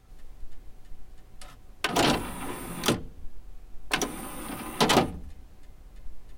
CD-player, start & stop, open & close
A CD player that I am starting, stopping and opens/close the tray on.